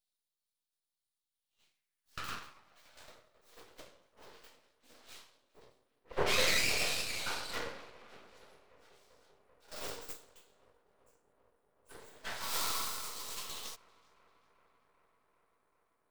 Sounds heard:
door open close, footsteps, running water, wardrobe drawer open close